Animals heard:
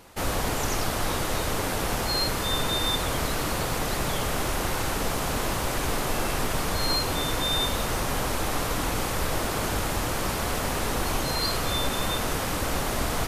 Dusky Flycatcher, Mountain Chickadee, Red-breasted Nuthatch